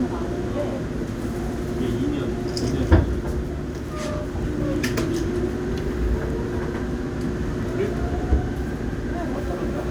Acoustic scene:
subway